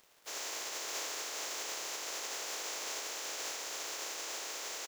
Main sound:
fan